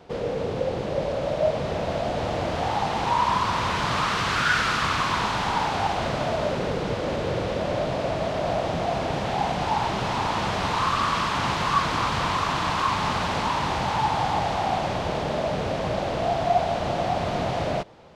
White noise being modulated by a lowpass cutoff and resonance mixed with delay and reverb. No samples used.